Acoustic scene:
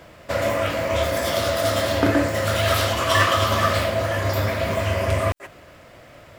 restroom